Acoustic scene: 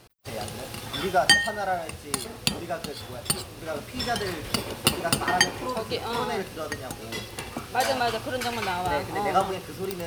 restaurant